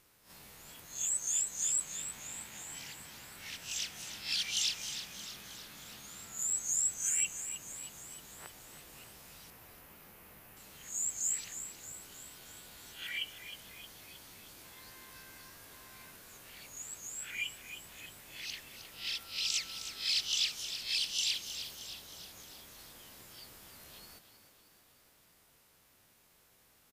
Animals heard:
Common Bulbul, Red-cheeked Cordonbleu, White-browed Sparrow-Weaver